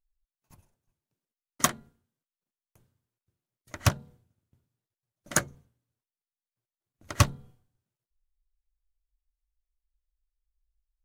reel to reel tape machine tape speed switch button thuds and clicks
click, machine, reel, speed, switch, thud